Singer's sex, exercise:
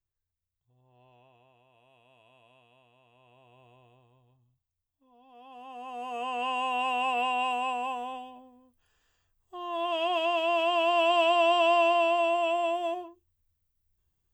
male, long tones